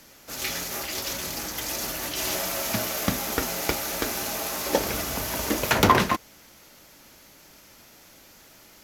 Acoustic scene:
kitchen